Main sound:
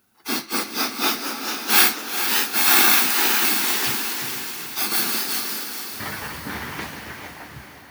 sniff